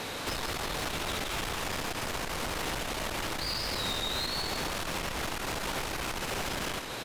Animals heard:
Eastern Wood pewee, Mourning Warbler